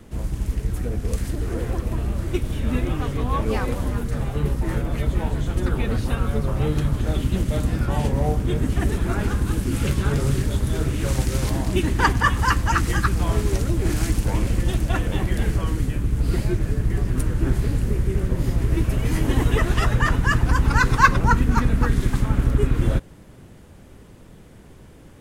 Bob Ulrich Shuttle Launch
This is a field recording, from the observation area, of the Space Shuttle STS130 launch of 2/8/2010. It includes crowd noise before and after the actual launch itself. Launch time was 4:14 AM, EST.
Bob Ulrich made this recording using a mini-disk recorder and a Crown SASS-P MKII Stereo PZM microphone.
ambience, launch, shuttle